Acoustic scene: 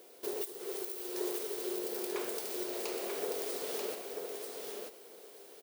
elevator